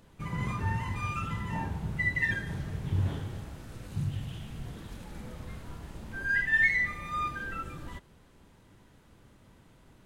This is another recording from "Old Bell Park" in suburban Shanghai made on a weekday afternoon. This is primarily a recording of an outstanding flautist, but one can also identify the chirping of birds along with the sounds made by people sweeping the path. A small metal boat piloted by tourists can be heard bumping into the sides of a small, man-made river.